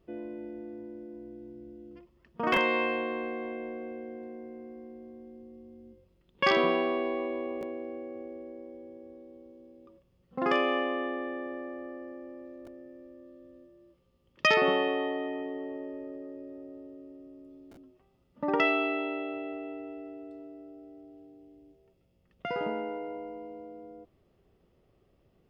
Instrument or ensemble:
electric guitar